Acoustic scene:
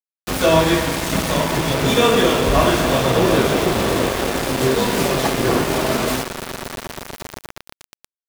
cafe